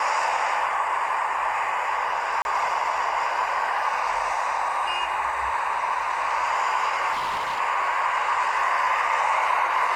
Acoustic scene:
street